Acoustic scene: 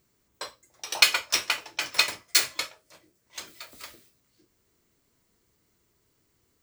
kitchen